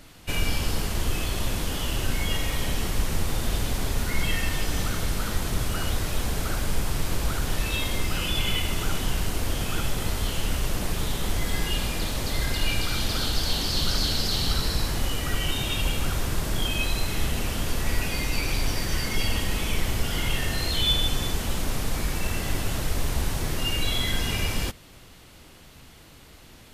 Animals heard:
American Crow, Ovenbird, Pine Warbler, Scarlet Tanager, Wood Thrush, Yellow-rumped Warbler